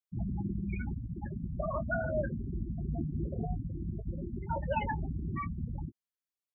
Halloween Street02
Hamilton Park is an old neighborhood just beyond the city limits of a mid-sized Pennsylvania town. It feels suburban but the houses are close together, which makes it ideal for trick-or-treaters.
This recording is a portion of the street sounds of Halloween night. I slung a small stereo mic out of the third story window on the street side of my house. With the stereo field oriented up and down the street it's possible to hear groups of children (and cars) traveling for several blocks.
There are people handing out treats at the house I'm in, the house directly across the street, and several nearby houses, but talking and other sounds from the people directly below are greatly attenuated by porch roofs. The loudest voices are heard from people in the street just in front of the house.
I used the supplied "T" stereo mic on a three-foot long boom propped out the window. There was very little wind, fortunately, as the gain was just about full up.